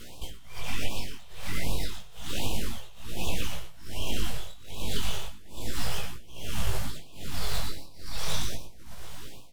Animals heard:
Black-throated Blue Warbler, Red-eyed Vireo, Rose-breasted Grosbeak